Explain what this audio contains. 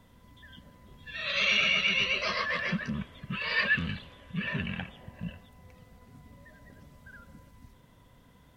20060419.horse.neigh
a horse neighs /un caballo relincha